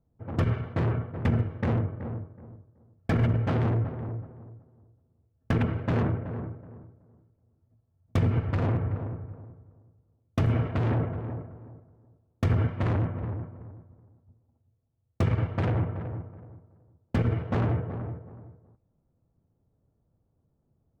Wood Hit 01 Trash2 Around You
The file name itself is labeled with the preset I used.
Original Clip > Trash 2.
bang, boom, cinematic, distortion, drop, explosion, hit, horror, impact, industrial, percussion, percussive, pop, pow, processed, saturated, scary, sci-fi, shield, smack, strike, trashed